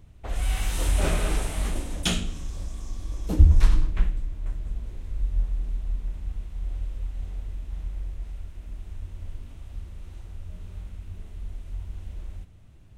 slow railway station lift descending (Muiderpoortstation Amsterdam).
EM172-> ULN-2
Muiderpoortstation, Amsterdam, dutch, descending, railway, lift, station